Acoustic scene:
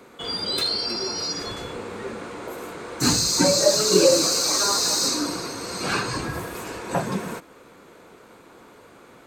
subway